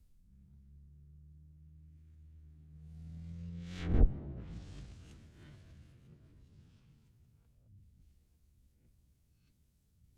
Car Crash M-S
Actual Mid-Side recording, of an actual Peugeot 406 hitting an actual Ford KA.
Exterior, M-S decoded to stereo.
Sehnheiser MKH418 > Sound Devices 788t